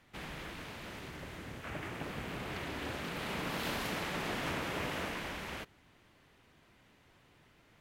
Recording of the rough Baltic Sea, taken in the evening in Rowy, Poland.